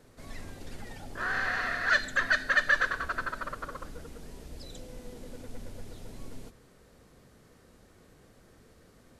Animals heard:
Chinese Hwamei, Erckel's Francolin